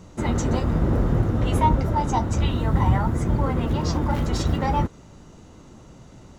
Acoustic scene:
subway